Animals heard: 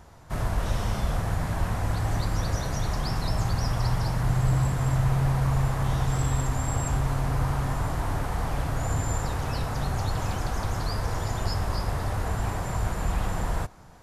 American Goldfinch, Cedar Waxwing